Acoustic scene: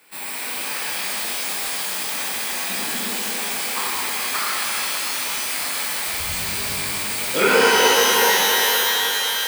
restroom